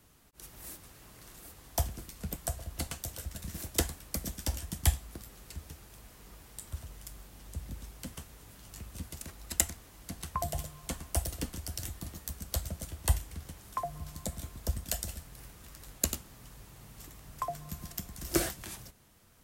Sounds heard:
keyboard typing, phone ringing